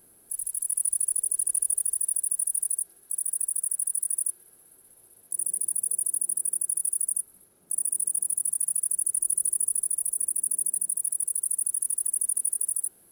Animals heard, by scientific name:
Tettigonia viridissima